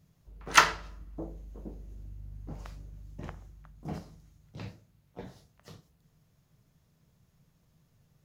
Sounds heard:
door open close, footsteps